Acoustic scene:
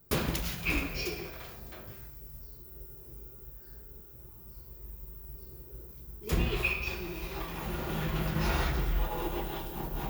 elevator